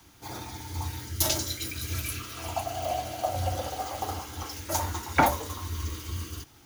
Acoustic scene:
kitchen